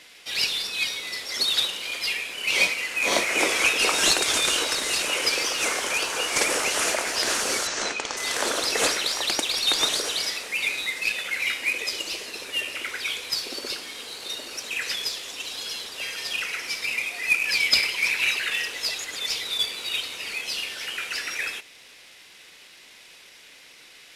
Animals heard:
Apapane, Hawaii Amakihi, Iiwi, Omao, Red-billed Leiothrix